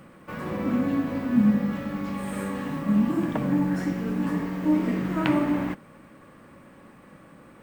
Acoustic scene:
cafe